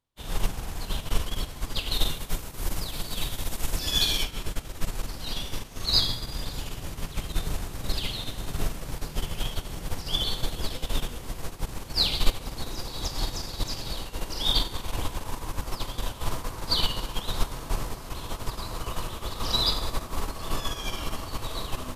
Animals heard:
Black-throated Green Warbler, Blue Jay, Blue-headed Vireo, Ovenbird